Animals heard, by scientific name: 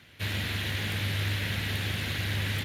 Ancistrura nigrovittata